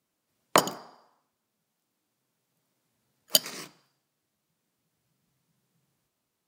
Cereal bowl, pick up, put down on countertop table
Picking up and putting down a cereal bowl on a wooden table
counter, countertop, down, cereal